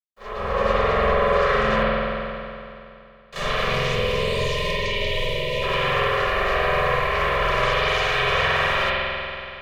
Sounds from a steam-train, squeaking and rattling inside with no additional passenger sounds (no one else was in that coach). The recording starts with the train approaching in the station and the squeaking of the brakes and the hiss of the steam. This particular train goes up and down the "Brocken" in the Harz, Germany.
Brocken, Brockenbahn, fieldrecording, Harz, locomotive, rail-road, rail-way, riding, steam, steam-train, train